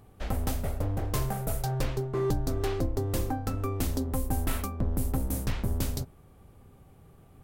90 bpm ATTACK LOOP 3 total mixdown mastered 16 bit
This is a melodic drumloop created with the Waldorf Attack VSTi within Cubase SX.
I used the Analog kit 1 preset to create this loop, but I modified some
of the sounds. It has a melodic element in it. The key is C majeur. Tempo is 90 BPM.
Length is 16 measures and I added an additional 4 measures for the
delay tails. Mastering was done within Wavelab using TC and Elemental
Audio plugins.